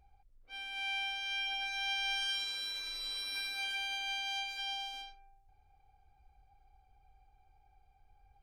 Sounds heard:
bowed string instrument, musical instrument, music